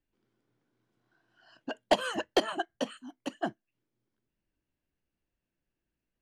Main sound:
cough